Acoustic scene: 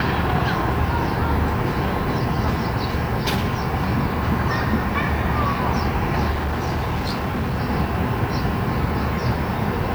residential area